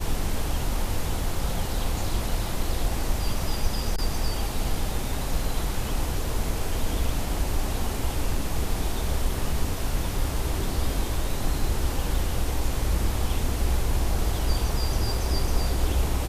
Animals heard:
Eastern Wood pewee, Ovenbird, Yellow-rumped Warbler